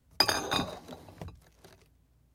Box Of Bottles Put In FF257
Glass bottle sliding in box, glass bumping glass, glass-on-glass tinging, medium to low pitch.
glass-movement, glass-ting